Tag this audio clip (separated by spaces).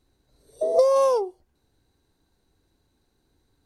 human voice